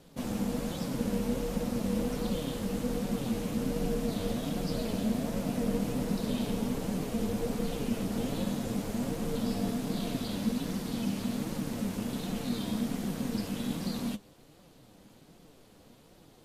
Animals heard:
Blackburnian Warbler, Blue-headed Vireo, Ovenbird, Red-eyed Vireo